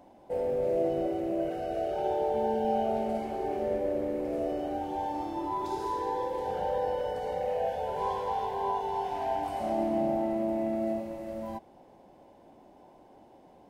Organ Music-Verona
This was recorded at the San Giorgi in Braida Church along the Adige River in Verona, Italy. I used a Zoom H1 set on the top of a pew a few seats away from where I sat. The organist was practicing at nearly the other end of the church, hence the atmospheric and distant audio quality.
sound, space, Organ, Large